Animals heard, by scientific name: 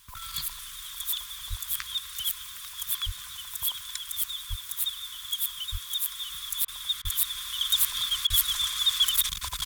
Antaxius spinibrachius